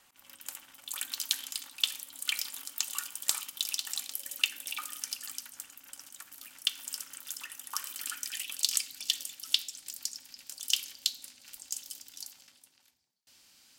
Sound of urination - Number 1